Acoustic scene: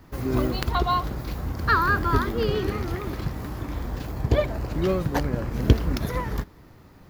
park